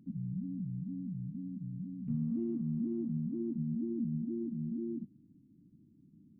Flying in a plane looking at clouds filled with lightning.